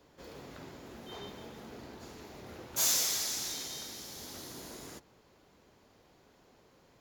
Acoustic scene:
subway station